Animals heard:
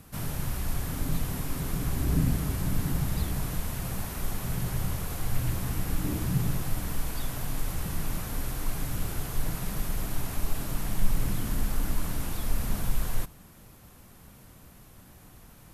Gray-crowned Rosy-Finch